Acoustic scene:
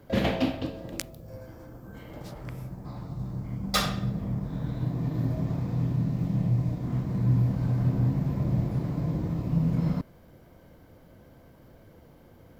elevator